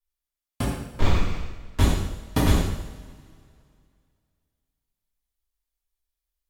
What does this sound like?
Piggy Bank 0bject count2
A fake little baby piggy bank shaking LOOP HITS!
effects, industrial, synthesized